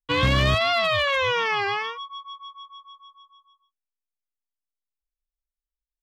20140316 attackloop 120BPM 4 4 Analog 1 Kit ConstructionKit WeirdEffectsAmped2
This loop is an element form the mixdown sample proposals 20140316_attackloop_120BPM_4/4_Analog_1_Kit_ConstructionKit_mixdown1 and 20140316_attackloop_120BPM_4/4_Analog_1_Kit_ConstructionKit_mixdown2. It is a weird electronid effects loog which was created with the Waldorf Attack VST Drum Synth. The kit used was Analog 1 Kit and the loop was created using Cubase 7.5. Various processing tools were used to create some variations as walle as mastering using iZotope Ozone 5.
120BPM, ConstructionKit, dance, electro, electronic, loop, rhythmic, sci-fi, weird